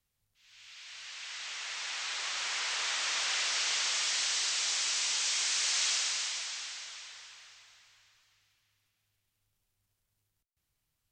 bending a rain stick over